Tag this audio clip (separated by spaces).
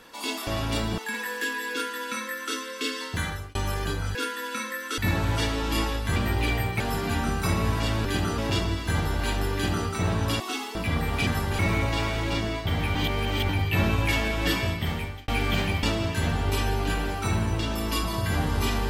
Modern score Soundtracks Classical Movie Ambient Games Gothic Instrumental